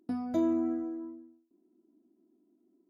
Confirm - HarpEPianoEdit
made with mda Piano & VS Etherealwinds Harp VSTs in Cubase